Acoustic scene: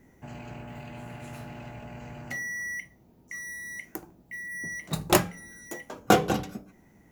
kitchen